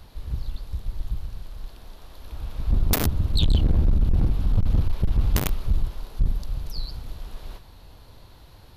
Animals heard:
Eurasian Skylark